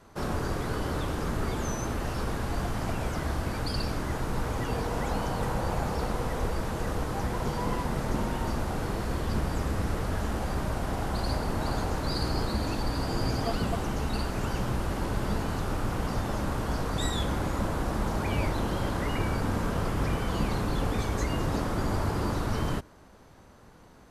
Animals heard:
Great Kiskadee, Melodious Blackbird, Tropical Kingbird